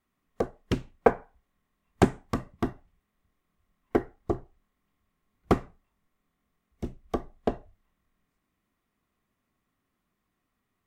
Knocking with palm. Recorded with a Blue Yeti.